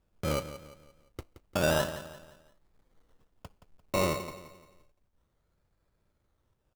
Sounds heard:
burping and eructation